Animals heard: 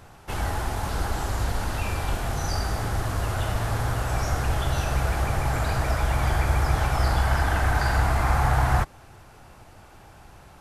Gray Catbird, Northern Cardinal, unidentified bird